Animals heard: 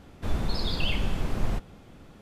Eastern Wood pewee, Red-eyed Vireo